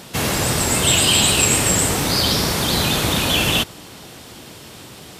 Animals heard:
Black-and-white Warbler, Red-eyed Vireo